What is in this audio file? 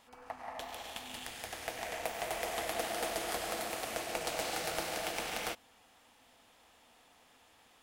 reverberacion-drum
sound,drum,dance
dance, sound-drum, percs, garbage, improvised, rubbish